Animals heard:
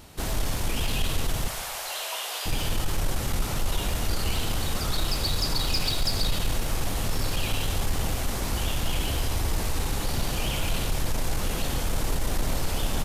Ovenbird, Red-eyed Vireo